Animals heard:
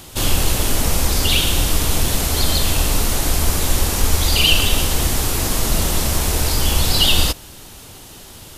Eastern Wood pewee, Red-eyed Vireo